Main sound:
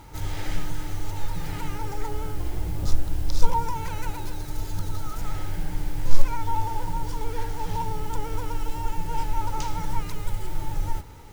mosquito